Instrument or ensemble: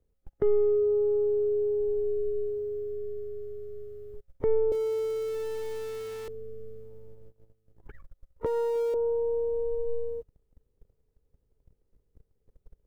electric guitar